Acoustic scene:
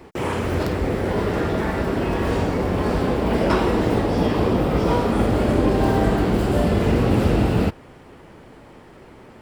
subway station